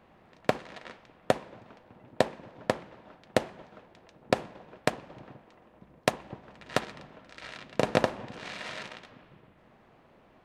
New year fireworks
background, firework, new, year